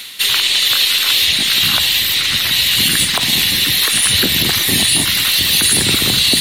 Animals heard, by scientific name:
Aleeta curvicosta